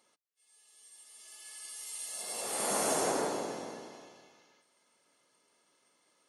Long Flashback Transition
A short, whooshy sound for use during a cinematic transition to a flashback or something. I made it for my short film and it was very useful, so I thought I'd share for free.
adobe-audition, cymbal, effect, fade, flashback, free, transition, whoosh, woosh